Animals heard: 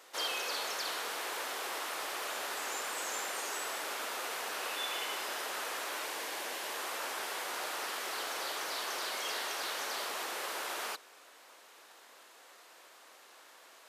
Blackburnian Warbler, Ovenbird, Wood Thrush